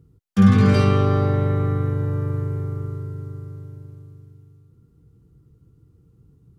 Acoustic Japan Guitar FG-151. G.
March 2018.
Recording equipment: Shure SM57 mic, Digilab SMP100 preamp, Roland QUAD-CAPTURE interface. Equalized by Logic Pro X.
Acoustic Japan Guitar FG-151.
Acoustic, chord, G